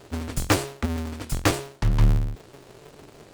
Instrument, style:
drum kit, funk